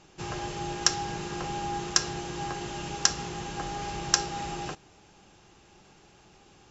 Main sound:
valve